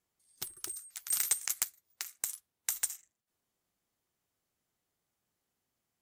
Coins - Money 02
Pop some tissue and a woolly hat in a bowl, pop that in the sound booth next to the mic and let your coins drop. Then edit that baby - cut out the gaps that are too far apart until the impacts of the coins land at the time you want.
coin, Coins, drop, hit, Money, pop